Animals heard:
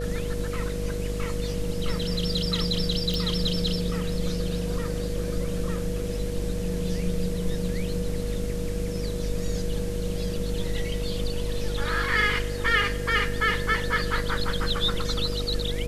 Erckel's Francolin, Hawaii Amakihi, Warbling White-eye